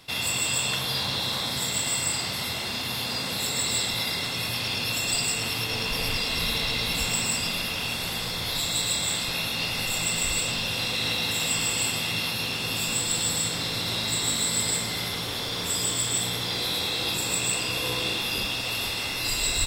Costa Rica 1 Insects
ambiance, costa-rica, field-recording, insects, summer